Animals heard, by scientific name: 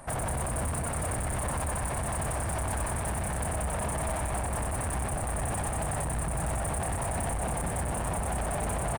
Tettigonia viridissima